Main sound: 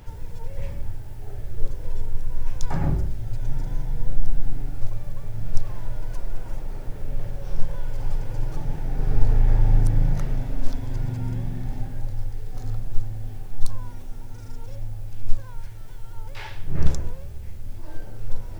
mosquito